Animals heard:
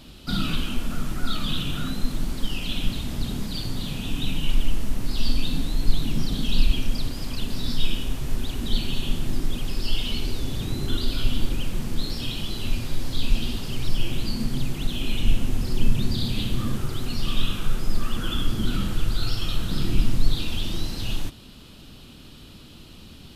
American Crow, Black-throated Blue Warbler, Eastern Wood pewee, Ovenbird, Red-eyed Vireo